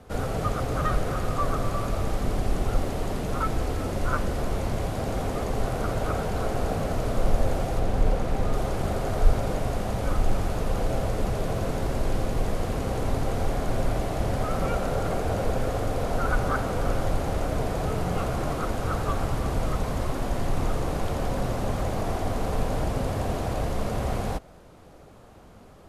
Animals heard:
Canada Goose